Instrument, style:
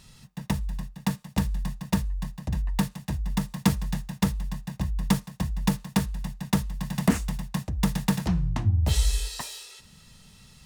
drum kit, rock